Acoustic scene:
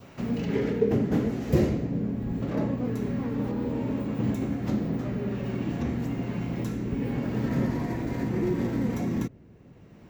cafe